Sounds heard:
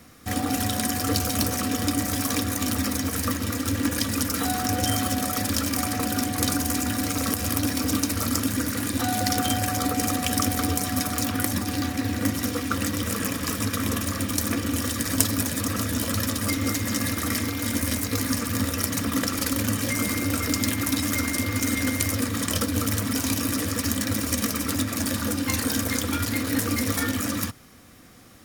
bell ringing, phone ringing, running water